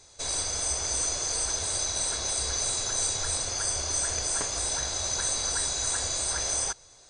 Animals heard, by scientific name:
Leptodactylus notoaktites